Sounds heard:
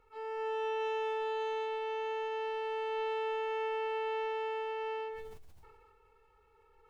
bowed string instrument, musical instrument, music